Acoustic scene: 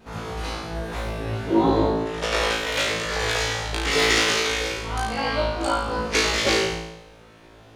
cafe